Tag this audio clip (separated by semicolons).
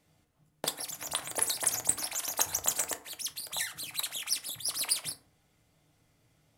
France; school; Paris; recordings